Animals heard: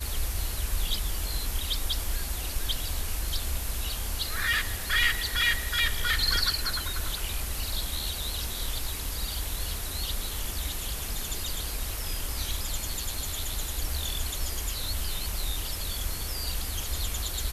Erckel's Francolin, Eurasian Skylark, House Finch, Warbling White-eye